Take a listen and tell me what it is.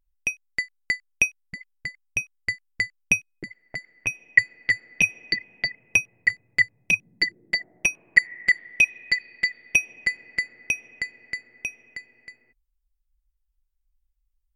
RACCA Guillaume 2019 2020 tick
This song has been created from generating rythmth track in Audacity. I set the tempo at 190bpm, 3 beats ber par for 10 bars. I took the long drip for the beat sound. Then i duplicated the track once and used the time shift tool for moving my second track. I used the wahwah effect on both and I duplicated one last time the second track. I added reverb on the third track and moving again with the time shift tool. It gets delay between each track.
drip, fast, water, drop, crystal, reverberation